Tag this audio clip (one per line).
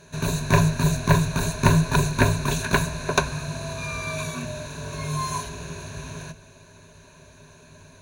running
machine
run
footsteps
up
jog
exercise
gym
jogging
slow
speed